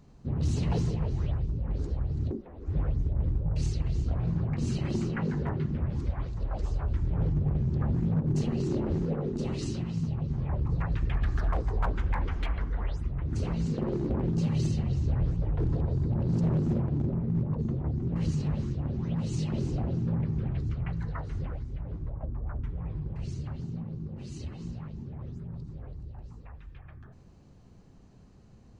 Hidden Track #22
All sounds and samples are remixed by me. A idea would be using this sound as a hidden track that can be heard on some artists music albums. e.g. Marilyn Manson.
alien, ambience, atmosphere, distortion, effect, electric, electronic, end, experimental, hidden, noise, processed, sample, track, vocoder, voice, weird